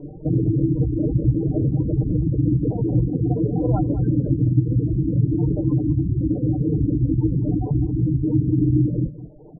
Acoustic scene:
car